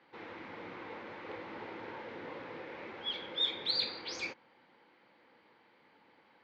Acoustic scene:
park